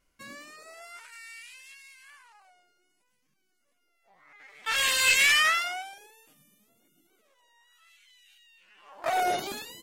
electronic meows
aliens, art, beat, car, computer, explosion, flatulation, flatulence, frog, frogs, gas, laser, nascar, noise, poot, race, ship, snore, space, weird